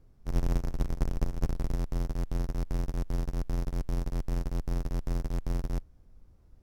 BentphoneNoFX46 IBSP1
This samplepack contains 123 samples recorded from a Cicuit Bent Turkish Toyphone.
It has three subfolders containing a) sounds from the Toyphone before bending, (including the numbers from 0-9 in Turkish), b) unprocessed Circuit Bent sounds and c) a selection of sounds created with the Toyphone and a Kaoss Pad quad.